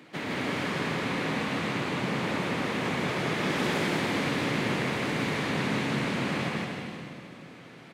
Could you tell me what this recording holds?
porto 22-05-14 waves during a storm, wind .1
Breaking waves in a stormy day with wind, sand beach
rock, sea, tide, atlantic, wind, field-recording, sand, sea-side, waves, binaural, storm, spring, water, surf, wave, beach, ocean